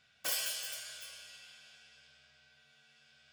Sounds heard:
hi-hat, cymbal, percussion, musical instrument, music